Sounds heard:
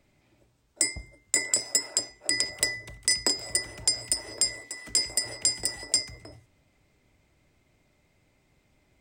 cutlery dishes, keyboard typing